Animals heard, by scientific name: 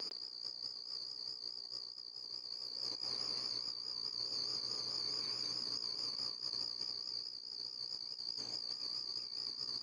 Gryllus rubens